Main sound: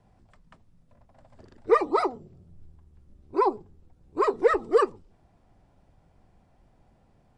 dog bark